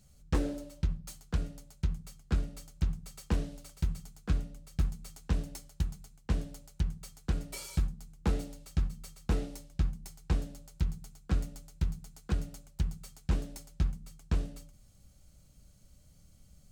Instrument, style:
drum kit, dance